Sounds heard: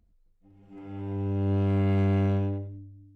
bowed string instrument, musical instrument, music